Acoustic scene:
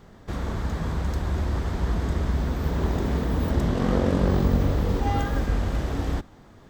street